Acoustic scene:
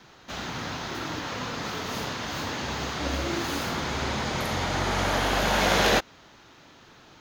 residential area